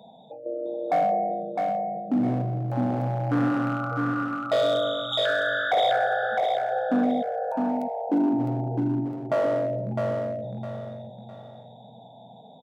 thriller at 100bpm